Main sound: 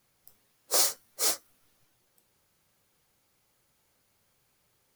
sniff